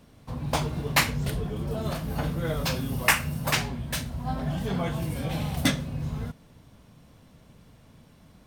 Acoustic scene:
crowded indoor